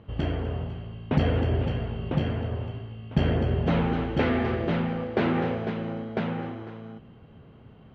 Recorded in stereo on a Boss BR-8. MIDI guitar played through a Roland GR-33 guitar synthesizer. Original sound design.
dark, ethnic, film, guitar, midi-guitar, percussion, synthsized